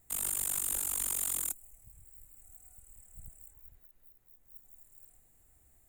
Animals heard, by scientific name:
Tettigonia cantans